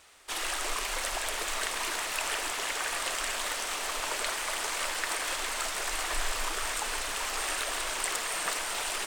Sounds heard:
stream, water